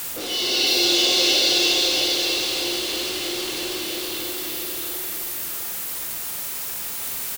Orchestral Cymbals 2
Just made crashes sound more like an orchestral assembly with mixing crashes and reverb. Its all free enjoy.
FREE
assembly, Crash, Cymbal, Cymbals, Drumming, Drums, Orchestral, Theatrical